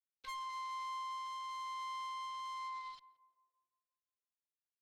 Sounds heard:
wind instrument and woodwind instrument, musical instrument, music